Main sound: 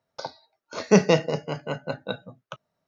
laughter